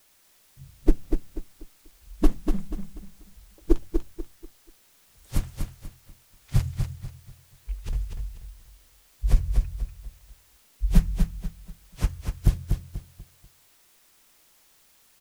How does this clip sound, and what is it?
Sons produzidos pela movimentação rápida de uma baqueta de bateria e de um cabo de vassoura, captados por um Neumann TLM103(Condensador, Cardioide); pertencente à categoria de Sons Humanos, de acordo com a metodologia de Murray Schafer, dentro do tema de sons de combate ou luta.
Gravado para a disciplina de Captação e Edição de Áudio do curso Rádio, TV e Internet, Universidade Anhembi Morumbi. São Paulo-SP. Brasil.